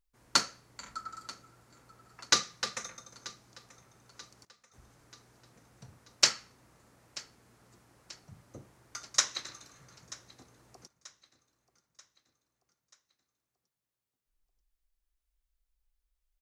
Shotgun shell ejection
used shotgun shells falling onto a hard surface.
I recorded this sound myself using the mic on my computer and some empty shotgun shells I found by simply dropping them on the floor.
action, casing, ejection, fire, shell, shotgun, war